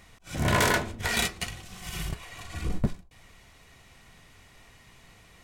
Wood Scraping Close 3
Scraping a plank. Recorded in Stereo (XY) with Rode NT4 in Zoom H4.
block, file, filing, grind, grinding, plank, scrape, scraping, scratch, scratching, squeaking, squeaky, wood, wooden